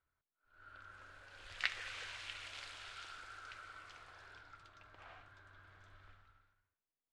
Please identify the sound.
water sea spray E03
A hose spray nozzle spraying while passing the mic. Can be used as sweetener for sea spray hitting the deck of a ship.
hose, sea-spray